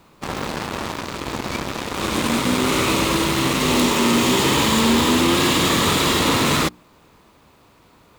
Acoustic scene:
street